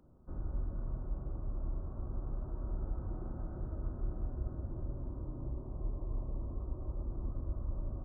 Sound built from bass drone mixed with delayed bells sound and wind sound. Effect is wind-like drone with subtle bells sound emerging.